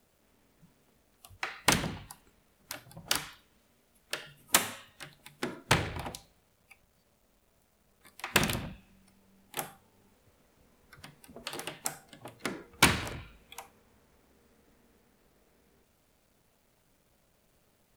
Open & Close Lock
close, Open, closing, opening, lock, door